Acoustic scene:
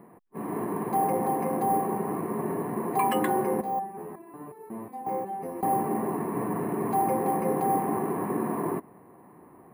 car